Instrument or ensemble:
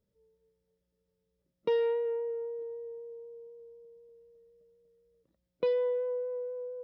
electric guitar